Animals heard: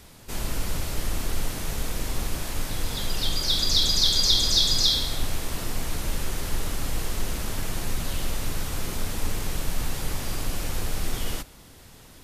Blue-headed Vireo, Ovenbird